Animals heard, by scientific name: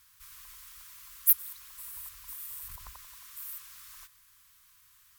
Steropleurus andalusius